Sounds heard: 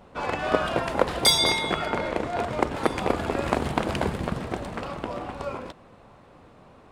livestock and farm animals and working animals, animal